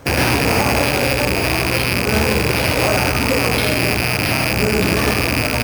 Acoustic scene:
restaurant